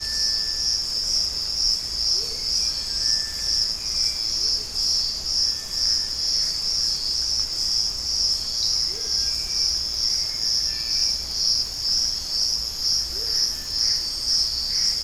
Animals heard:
Amazonian Motmot, Gray Antbird, Hauxwell's Thrush, Little Tinamou